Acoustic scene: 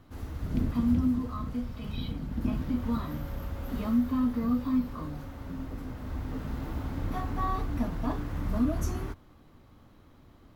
bus